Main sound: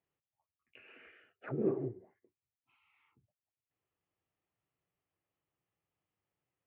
sneeze